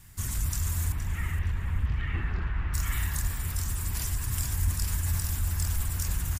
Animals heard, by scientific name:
Stauroderus scalaris